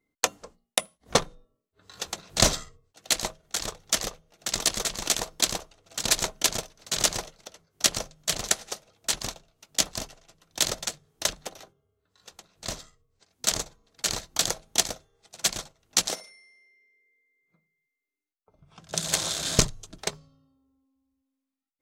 A full range of sounds produced by an old German Mercedes typewriter.
mercedes, click, ding, type, vintage, mechanical, keyboard, typewriter, clunk, typing